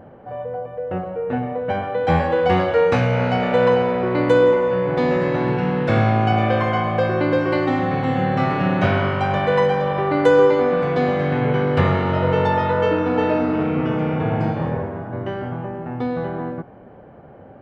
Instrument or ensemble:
solo piano